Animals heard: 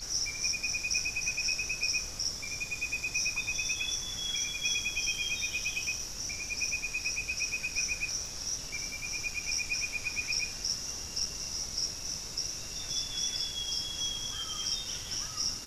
Amazonian Grosbeak, Black-faced Antthrush, Buff-breasted Wren, Screaming Piha